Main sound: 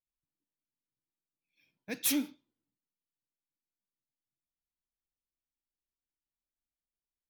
sneeze